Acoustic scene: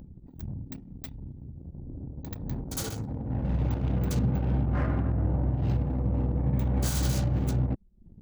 elevator